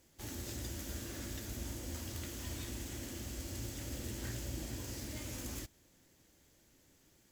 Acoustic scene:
restaurant